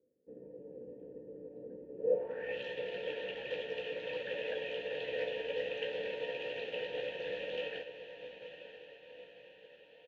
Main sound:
pump